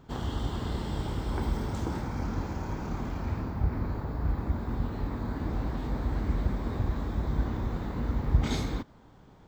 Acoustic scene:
residential area